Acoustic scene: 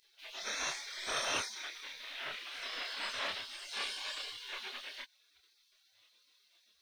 street